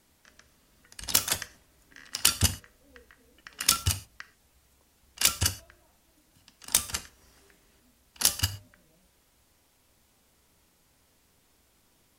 Seatbelt, Out, A
Raw audio of a seatbelt in a car being released numerous times.
An example of how you might credit is by putting this in the description/credits: